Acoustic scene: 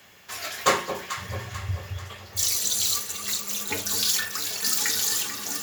restroom